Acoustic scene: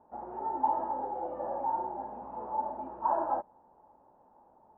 cafe